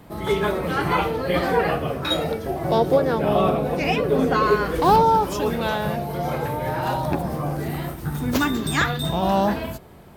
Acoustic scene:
crowded indoor